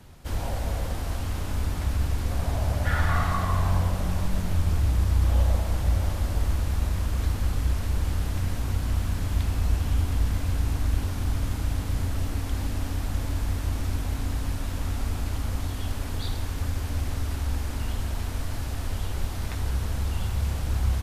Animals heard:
Evening Grosbeak, Red-eyed Vireo, Wild Turkey